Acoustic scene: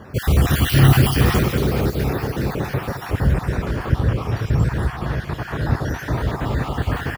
street